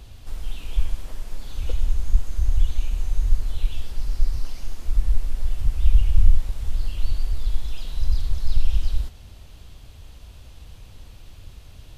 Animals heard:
Black-and-white Warbler, Black-throated Blue Warbler, Eastern Wood pewee, Ovenbird, Red-eyed Vireo